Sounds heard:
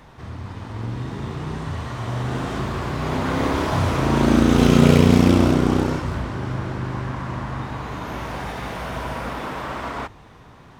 traffic noise and roadway noise, motor vehicle (road), vehicle